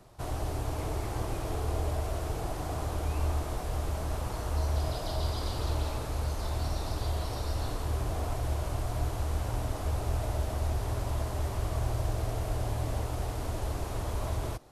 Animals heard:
Common Yellowthroat, Northern Waterthrush